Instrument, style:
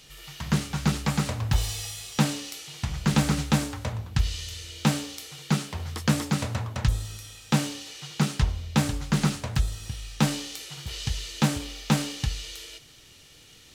drum kit, rock